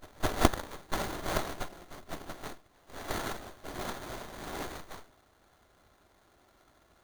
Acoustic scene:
kitchen